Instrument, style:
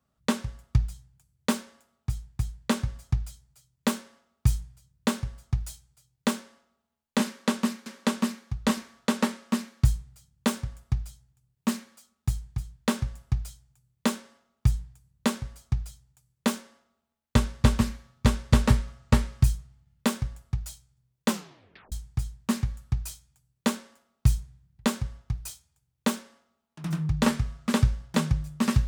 drum kit, funk